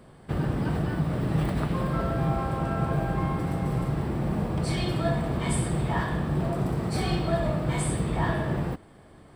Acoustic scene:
subway